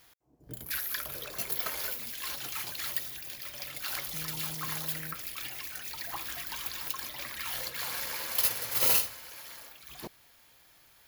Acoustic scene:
kitchen